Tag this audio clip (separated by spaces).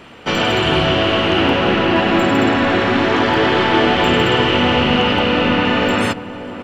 ambient pad dreamy chill